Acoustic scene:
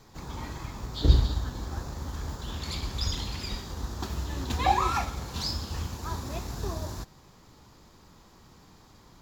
park